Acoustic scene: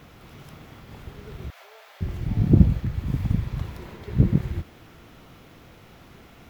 residential area